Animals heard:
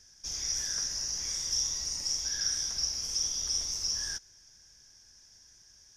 Gray Antbird, Plain-winged Antshrike, Purple-throated Fruitcrow